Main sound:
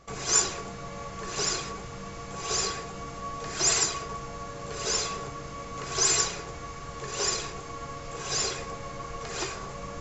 slide rail